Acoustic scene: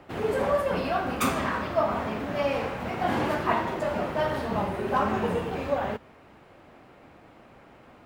restaurant